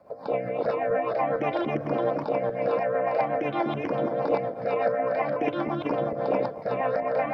free music made only from my samples
This sound can be combined with other sounds in the pack. Otherwise, it is well usable up to 60 bpm.